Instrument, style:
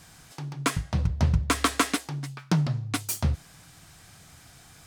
drum kit, hiphop